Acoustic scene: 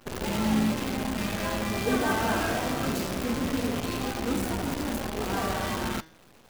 cafe